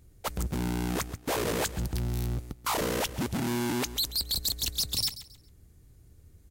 A basic glitch rhythm/melody from a circuit bent tape recorder.
melody, glitch